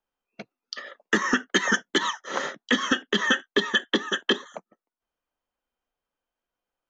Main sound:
cough